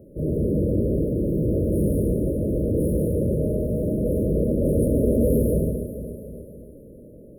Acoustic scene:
subway